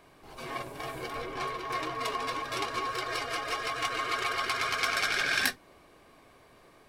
A thin metal disc of about 8cm radius spinning to rest on a wooden floor.
circle, disc, plate, roll, spin, wobble